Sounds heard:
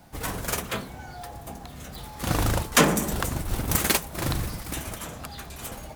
bird, wild animals, animal